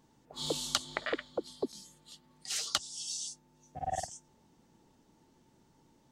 CR - Atmospheric percussion
Good day.
Recorded with webcam - some sounds then sequence, change speed, reverb.
Support project using
ambient, atmosphere, background-sound